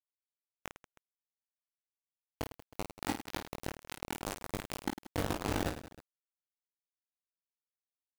Time Nightmares - 10
Time dilation dilated into concave ambient drone washes.
industrial, ambient, sci-fi, effect, sound, space, synth, digital, ambience, abstract, atonal, spacey, fx, distorted, dark, deep, nightmare, soundeffect, sound-effect, time, sound-design, drone, sfx, future, stretch, atmosphere, horror, pulsating, pulsing, ambiance